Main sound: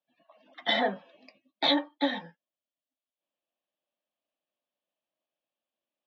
throat clearing